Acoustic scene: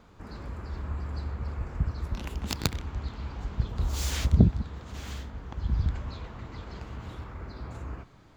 park